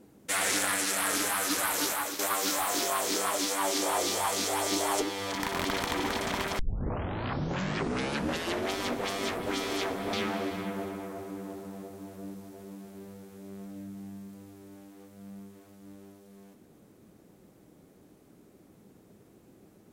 sd-128bpm-G-FmNoiseFx1
This is a fm fx sweep sound from the access virus ti synth.
recording is done through the access virus ti usb interface with ableton live sequencer software.
effect, fm, fx, modulation, sweep, synth